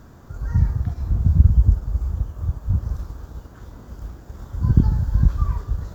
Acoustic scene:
park